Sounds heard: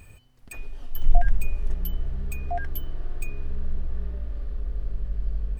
engine starting, engine